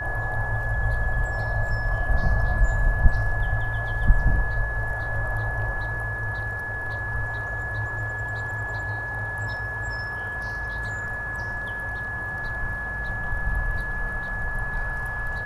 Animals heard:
Song Sparrow